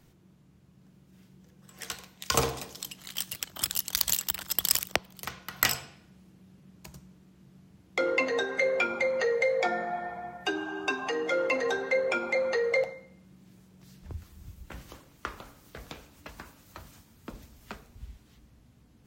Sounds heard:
cutlery dishes, footsteps, keyboard typing, keychain, microwave, phone ringing